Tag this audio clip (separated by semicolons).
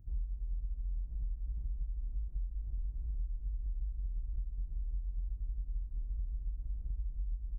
bass; computer-generated; deep; hum; low; rumble